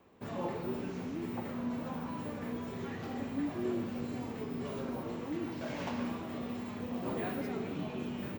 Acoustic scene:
cafe